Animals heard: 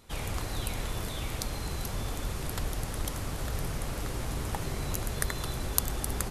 Black-capped Chickadee, Northern Cardinal